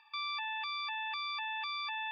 simple 2 tone alert signal